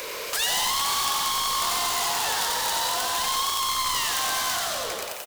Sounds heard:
applause, crowd, cheering, human group actions